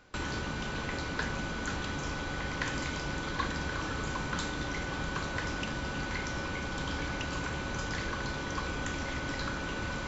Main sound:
pump